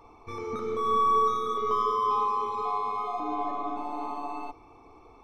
Experiment with the a Resynthesizer module for VCV Rack
digital, electronic, frequency-domain, glitch, noise, random, synthesis, synthesized, synthesizer